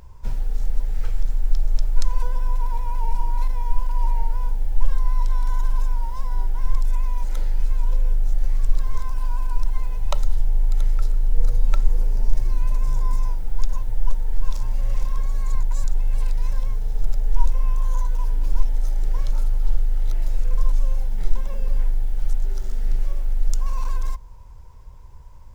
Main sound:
mosquito